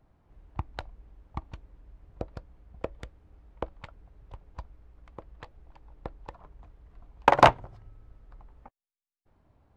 A telephone being dialed